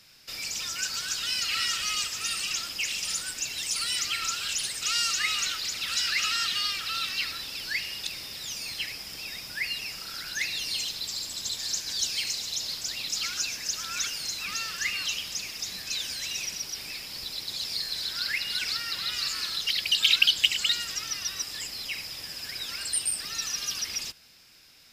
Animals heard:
Common Bulbul, Hadada Ibis, Slate-colored Boubou